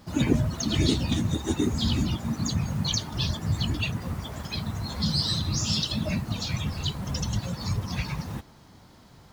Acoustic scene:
park